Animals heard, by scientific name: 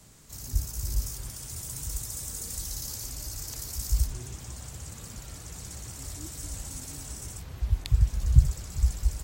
Chorthippus biguttulus